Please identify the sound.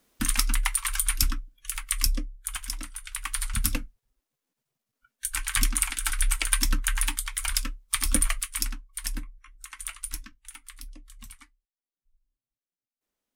Keyboard Typing
typing, Keyboard